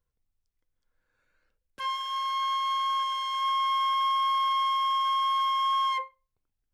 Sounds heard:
wind instrument and woodwind instrument, musical instrument, music